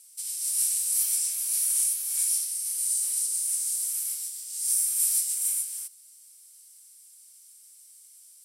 Snake Pit
I needed the sound of snakes hissing angry on the head of a "Medusa" in a Helloween-Radioplay - so here they are :) Recorded with Beringer B10, ESI Maya and Adobe Audition, done some processing (EQ, light chorus) - the Sound is loopable!
Voice, Snakes, Snakepit